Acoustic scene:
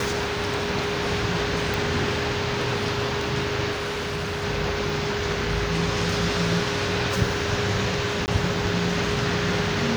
residential area